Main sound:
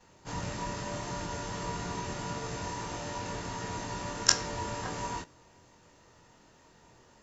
valve